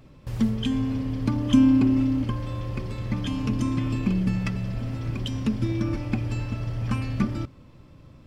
Guitar Strumming (Semi-Truck Background noise)
Strumming of a guitar with the noise of the Peterbilt engine rumbling in the background.
guitar-chords, distorted, rhythm, distorted-guitar, chords, rhythm-guitar, distortion, guitar